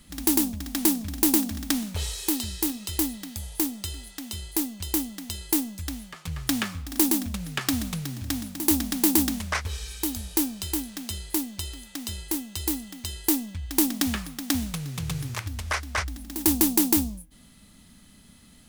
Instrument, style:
drum kit, afrocuban